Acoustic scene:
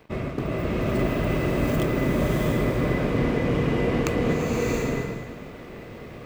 subway